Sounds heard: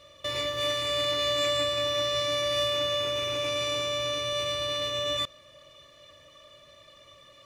bowed string instrument, musical instrument, music